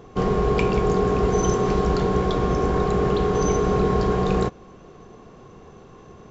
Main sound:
pump